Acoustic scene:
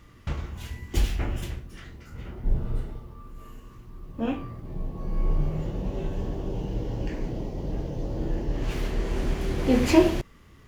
elevator